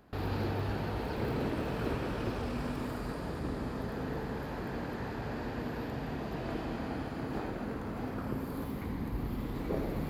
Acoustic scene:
street